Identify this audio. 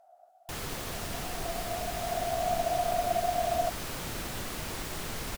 Eerie Moment
I reversed it and then I added some more bass and treble.
Spooky, Creepy